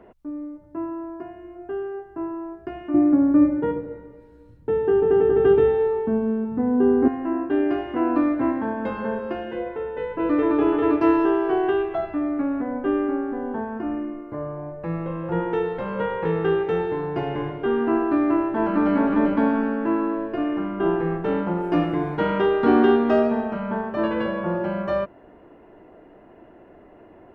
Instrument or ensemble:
solo piano